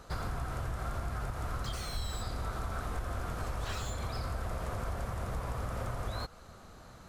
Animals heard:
Common Grackle, Eastern Phoebe